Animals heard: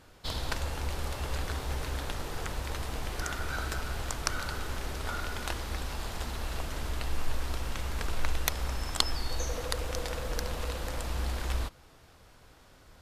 American Crow, Black-throated Green Warbler, Ovenbird, Pileated Woodpecker